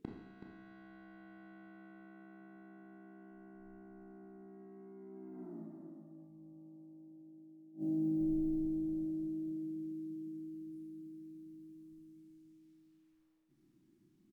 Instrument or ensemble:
harpsichord